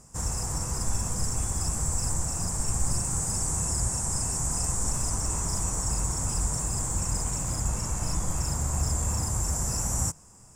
Used H4n for recording
Ambience High Park Toronto Early Evening August 19, 2021
Cricket and Insect Buzzing
Background Traffic
Helicopter Above starts around 1:21
Park, Background, High, Crickets, Buzzing, Field, Helicopter, Traffic, Insect, Recording, Ambience, above